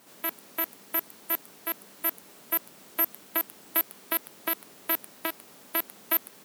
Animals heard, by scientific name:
Hexacentrus unicolor